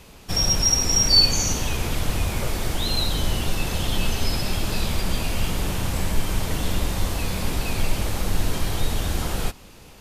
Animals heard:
Black-throated Green Warbler, Eastern Wood pewee, Tufted Titmouse, Winter Wren